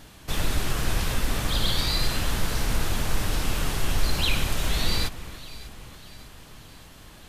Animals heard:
Hermit Thrush, Red-eyed Vireo